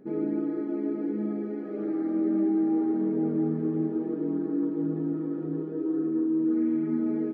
Mystic Minimalistic Loop
Mystyc minimalistic loop
Please check up my commercial portfolio.
Your visits and listens will cheer me up!
Thank you.
loop, electronic, electronica, minimal, minimalistic